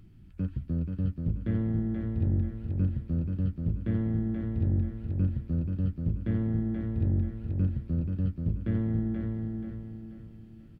FunkBass GrooveLo0p Gm 7
Funk Bass Groove | Fender Jazz Bass
Ableton-Bass, Ableton-Loop, Bass, Bass-Groove, Bass-Loop, Bass-Recording, Bass-Sample, Bass-Samples, Beat, Compressor, Drums, Fender-Jazz-Bass, Fender-PBass, Fretless, Funk, Funk-Bass, Funky-Bass-Loop, Groove, Hip-Hop, Jazz-Bass, Logic-Loop, Loop-Bass, New-Bass, Soul, Synth-Bass, Synth-Loop